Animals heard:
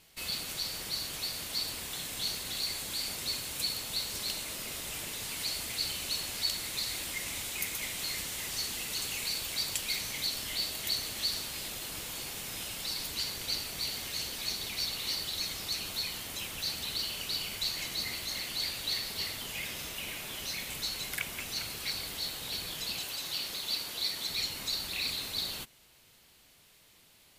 Gray Apalis